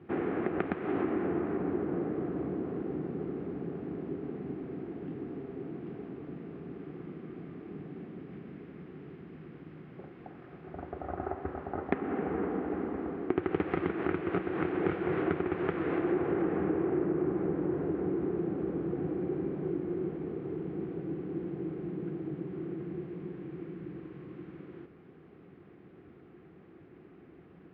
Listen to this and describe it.
fw-audio-raw
Tascam TM-2X X-Y DSLR mics recording some fireworks and finale. Decay in valley. Pretty cool,, raw, no efx.